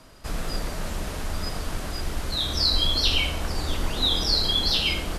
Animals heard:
Rufous-breasted Wren